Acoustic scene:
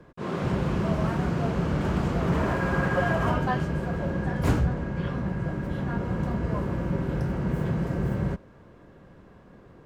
subway